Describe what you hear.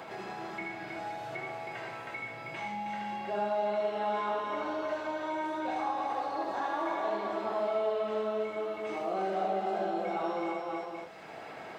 Vietnamese Karaoke
10am somewhere in Vietnam. A male voice singing really off-key karaoke, probably a love song.
10am, courtyard, dirty, field, house, karaoke, live, lo-fi, love, midi, off-key, patio, punk, recording, singer, singing, vietnam, vietnamese, worst